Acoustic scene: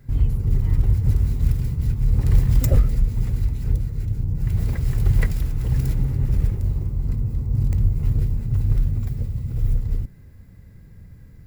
car